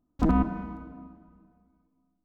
Okay, thats not as sine-ish as the name says. Just put a bunch of reverb together and lets see what happen.